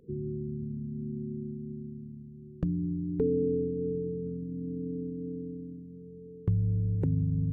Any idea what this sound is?
Tones Retro Soothing Radiohead Bell
Soothing bells calming your mind. Kind of getting Radiohead Kid A vibes over here.
soothing, relaxation, analog, magic, asmr, vintage, retro, tone, relax, oldschool, bell